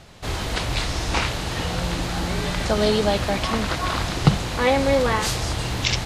Mood ring action recorded at Busch Wildlife Sanctuary with Olympus DS-40.
field-recording, nature, mood-ring, ambient